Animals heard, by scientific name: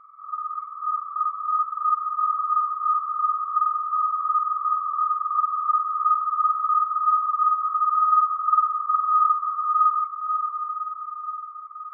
Neocurtilla hexadactyla